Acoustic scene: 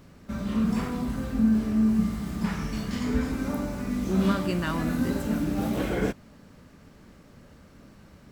restaurant